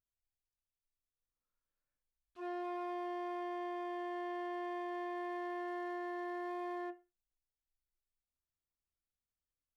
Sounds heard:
wind instrument and woodwind instrument, musical instrument, music